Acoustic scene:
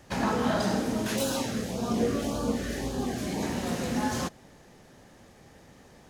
crowded indoor